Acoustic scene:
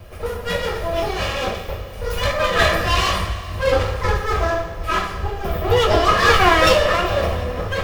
crowded indoor